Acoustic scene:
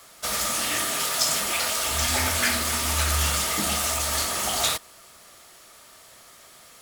restroom